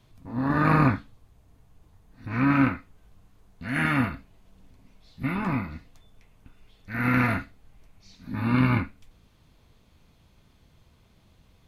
Dissatisfied grumbling for a cartoon character.
But I would appreciate a word in the comments about what kind of project you plan to use it for, and -if appropriate- where it will probably appear.